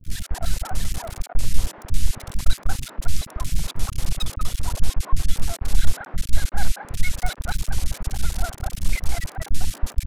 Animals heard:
Hawaiian Petrel